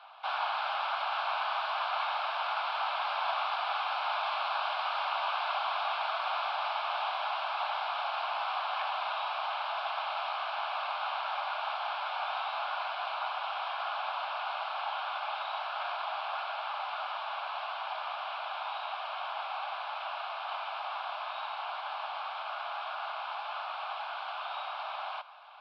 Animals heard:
Eastern Wood-Pewee, unidentified bird